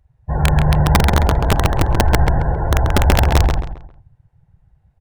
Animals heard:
unidentified bird